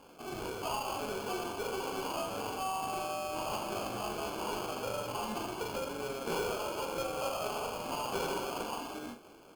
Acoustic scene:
cafe